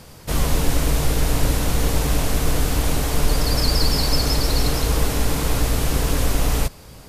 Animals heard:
Yellow-rumped Warbler